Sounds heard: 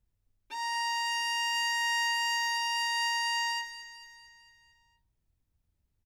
bowed string instrument, musical instrument, music